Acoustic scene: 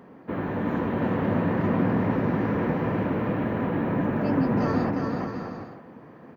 car